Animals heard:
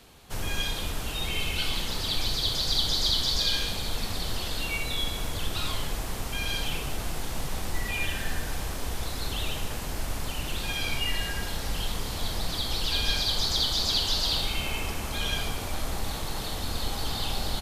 Blue Jay, Ovenbird, Red-eyed Vireo, Wood Thrush, Yellow-bellied Sapsucker